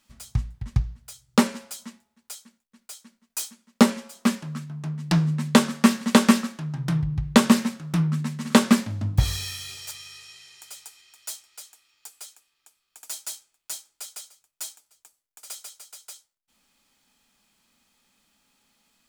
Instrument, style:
drum kit, hiphop